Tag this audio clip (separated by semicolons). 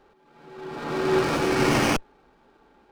whoosh; swoosh